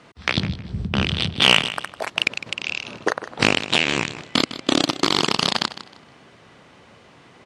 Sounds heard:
fart